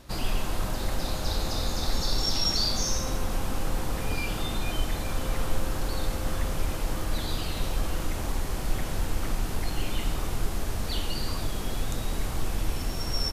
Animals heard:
Black-throated Green Warbler, Eastern Wood pewee, Hermit Thrush, Ovenbird, Red-eyed Vireo